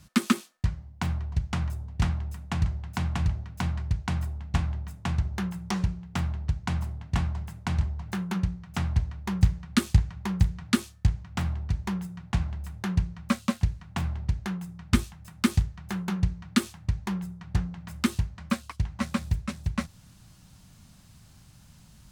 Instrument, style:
drum kit, jazz